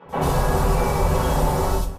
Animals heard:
Hermit Thrush, Red-winged Blackbird